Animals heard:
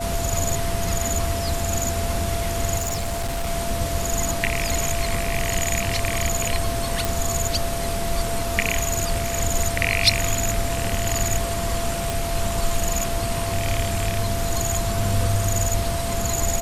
Garganey